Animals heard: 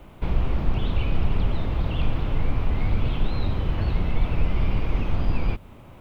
Black-throated Green Warbler, Blue-headed Vireo, Eastern Wood pewee, Red-eyed Vireo, Tufted Titmouse